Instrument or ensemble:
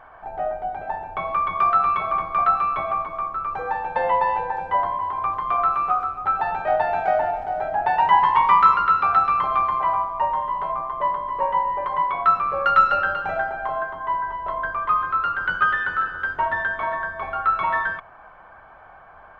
solo piano